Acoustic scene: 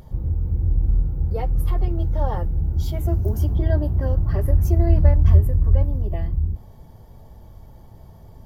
car